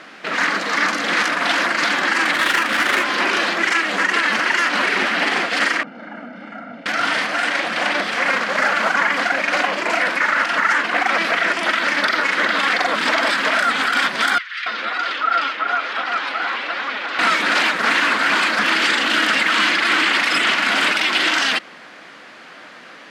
20080810.gannet.colony
This is the general ambience at the famous Gannet breeding colony at Bonaventure Island, Gaspé Peninsula, Quebec. Recorded using two Shure WL183 capsules, Fel preamplifier, and Edirol R09 recorder.
lpel, sula, fou-de-bassan, field-recording, seabirds, colony, nature, jan-van-gent, birds, basstolpel, alcatraz, gannet, morus-bassanus